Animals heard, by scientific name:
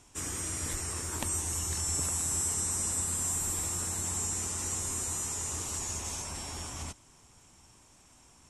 Neotibicen canicularis